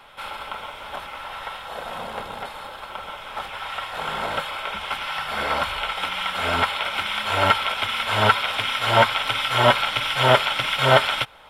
End scratch speed variations
Gramophone End scratch playback manipulation.
antique, antique-audio, End-scratch, mechanical-instrument, Playback-rate, shellac